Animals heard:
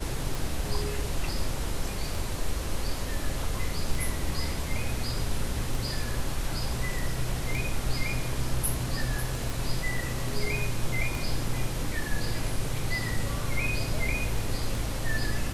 White-tipped Dove, Yellow-backed Oriole